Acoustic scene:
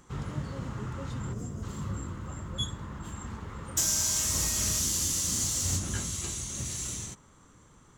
bus